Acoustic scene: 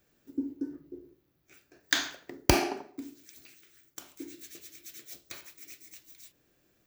restroom